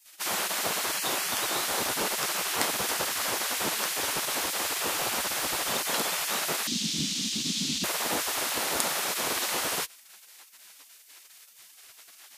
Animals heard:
American Crow, Eastern Wood pewee